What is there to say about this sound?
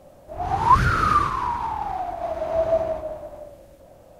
Woosh5 Small 2b 135bpm
Wooshy beatbox loop
2bars @ 135bpm
loop, creative, beatbox, dare-19